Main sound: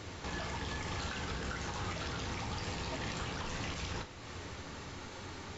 pump